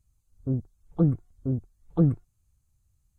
Drink gulp
The sound of someone drinking a drink of some sort.
drinking, gulp, thirsty